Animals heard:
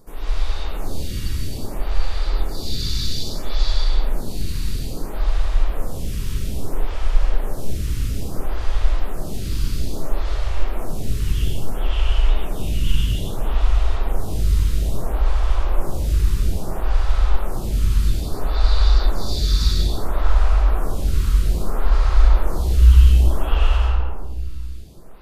Chestnut-sided Warbler, Ovenbird, Pine Warbler, Scarlet Tanager, White-throated Sparrow